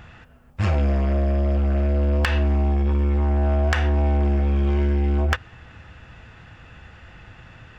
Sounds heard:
musical instrument, music